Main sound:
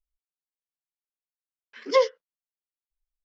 sneeze